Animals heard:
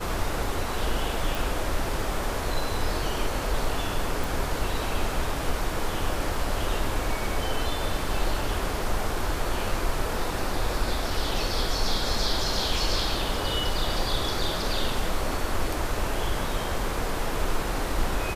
Hermit Thrush, Ovenbird, Red-eyed Vireo